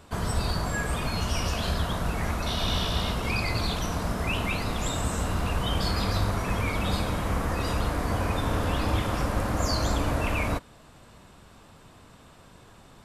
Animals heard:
Gray Catbird, Red-winged Blackbird